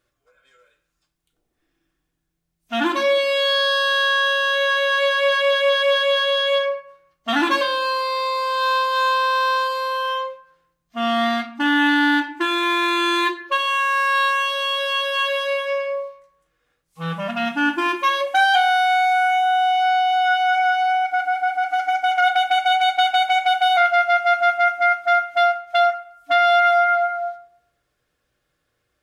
ORTF Clarinet#01
ORTF stereo microphone positioning of clarinet.
clarinet, jazz, microphone, ortf, stereo